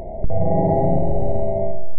dramatic sound 2
ableton, sfx, Strange-sound